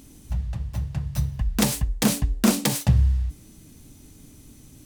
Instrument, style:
drum kit, rock